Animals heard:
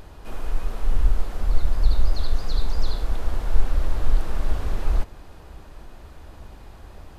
American Robin, Ovenbird